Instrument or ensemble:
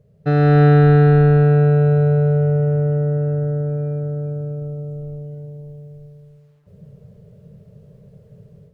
harpsichord